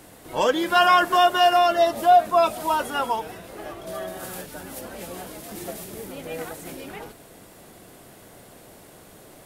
ambiance marche 4
A market place outside of Paris, voices of buyers,fruits and vegetable sellers, typical french athmosphere. Recorded with a zoom h2n.
France, french, language, market-place, Paris